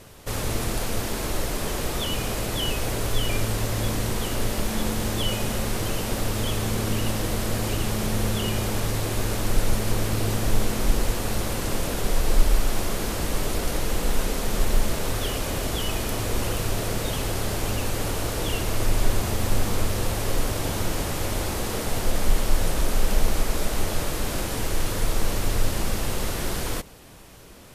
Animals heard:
American Robin